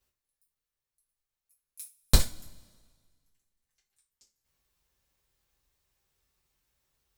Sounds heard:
crack